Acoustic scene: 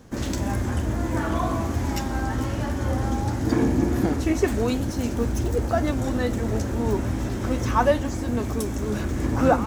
crowded indoor